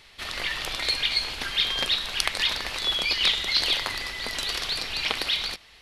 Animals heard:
Hawaii Amakihi, Hawaii Elepaio